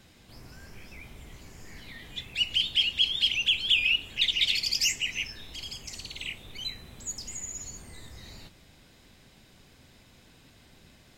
140809 FrybgWb Vineyard Evening R
A summer evening in a vineyard by the German town of Freyburg on Unstrut.
The recording abounds with natural background noises (wind in trees, birds, insects) and with distant traffic noise from the town below.
The recorder is located at the top of the vineyard, facing across the valley below.
These are the REAR channels of a 4ch surround recording.
Recording conducted with a Zoom H2, mic's set to 120° dispersion.
vineyard, atmosphere, ambiance, Unstrut, field-recording, ambience, atmo, summer, birds, Freyburg, ambient, surround, nature, rural, 4ch